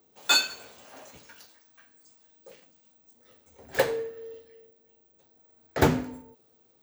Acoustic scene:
kitchen